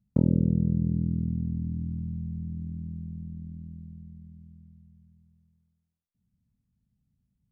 First octave note.